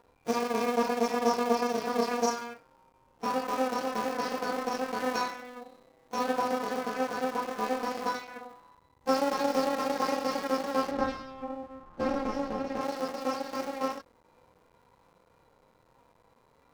Embellishments on Tar - Middle string pair
Tar is a long-necked, waisted string instrument, important to music traditions across several countries like Iran, Afghanistan, Armenia, Georgia, Republic of Azerbaijan, Turkey and other areas near the Caucasus region. This recording features tar played by Turkish musician Emre Eryılmaz.
He shows a common embellishment played in tar. With each stroke he bends/unbends the string such that the two consecutive pitches are a semitone distant. The stroke and the bending/unbending occurs simultaneously hence the pitch changes gradually rather than discretely. In this recording, Emre plays the middle string pair.
compmusic, embellishments, makam, music, tar, turkey